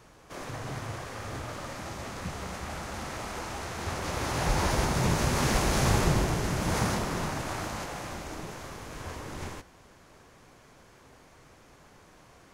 Kiholo Bay Rocky Break
Stereo ambient field recording of the rocky shore break at Kiholo Bay on the Big Island of Hawaii, made using an SASS
Break, Rocky, Stereo, Beach, Sea, Tropical, Water, Ocean, Waves, Field-Recording, Rocks, SASS